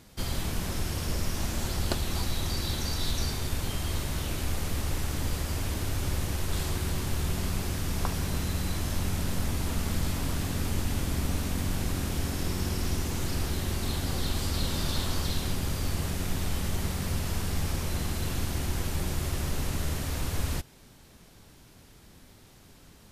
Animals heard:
Black-capped Chickadee, Black-throated Green Warbler, Northern Parula, Ovenbird